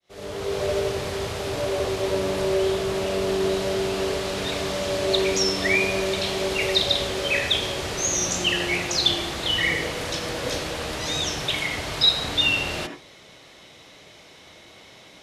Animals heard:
Gray Catbird